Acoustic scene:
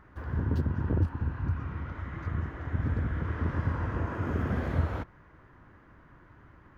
street